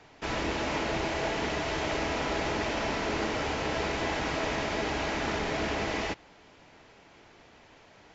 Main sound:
fan